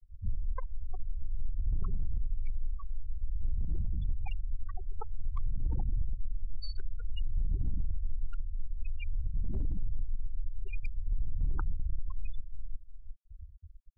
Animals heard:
Black-throated Blue Warbler, Black-throated Green Warbler, Red-eyed Vireo